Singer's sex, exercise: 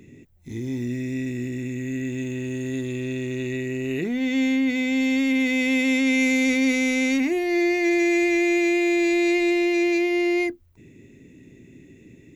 male, long tones